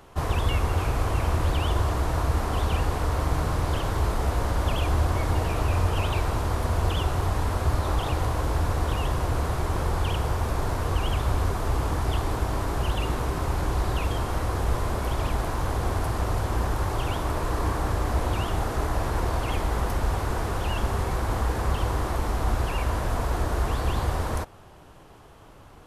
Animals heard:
Baltimore Oriole, Red-eyed Vireo